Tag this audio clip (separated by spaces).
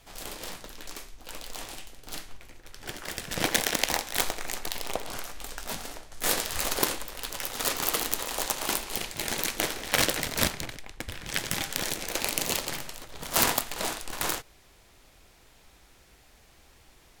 Head-related Fx Domestic-sounds Binaural